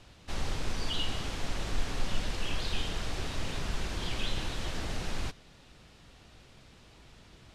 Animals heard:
Red-eyed Vireo